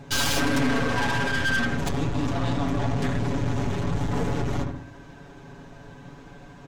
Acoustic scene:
subway